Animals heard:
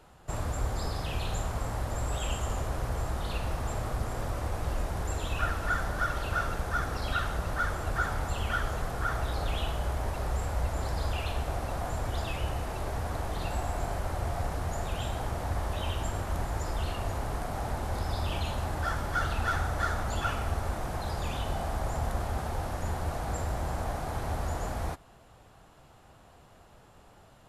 American Crow, Black-capped Chickadee, Red-eyed Vireo